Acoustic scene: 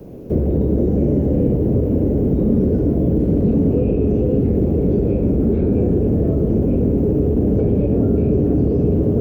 subway station